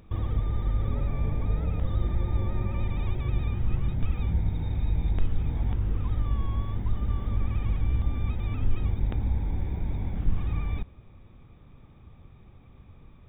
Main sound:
mosquito